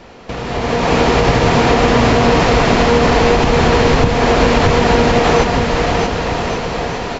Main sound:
fan